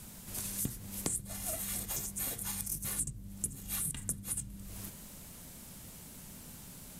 Adding chalk to a snooker cue
A sound effect of a chalking a snooker cue
cue, pool, snooker, chalk